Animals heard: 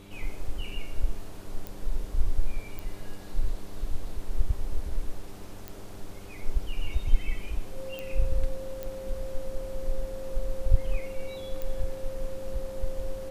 American Robin, Wood Thrush